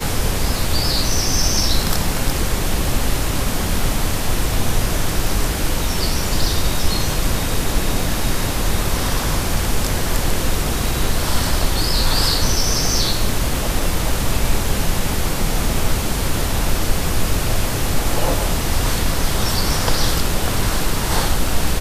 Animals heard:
Magnolia Warbler, Northern Parula, White-throated Sparrow